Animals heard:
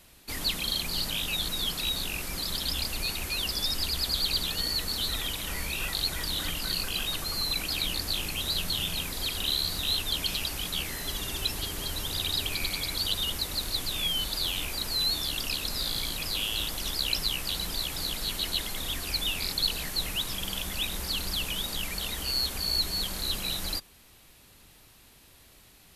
Erckel's Francolin, Eurasian Skylark